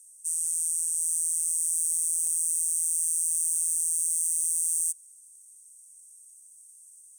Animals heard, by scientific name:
Diceroprocta eugraphica